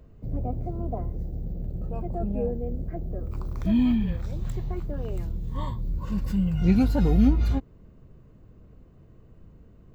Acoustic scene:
car